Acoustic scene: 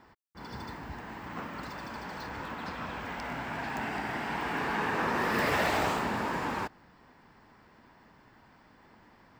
street